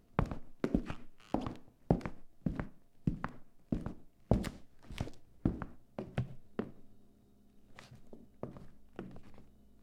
footsteps dress shoes 01
Walking around my apartment in a pair of old leather dress shoes I inherited from my grandfather. Recorded with Rode NTG-2 mic into Zoom H4 and edited with Spark XL.
feet, floor, foley, hardwood, shoes, steps, walk